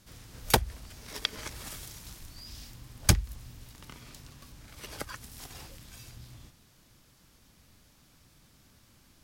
Digging a hole in earth with a pick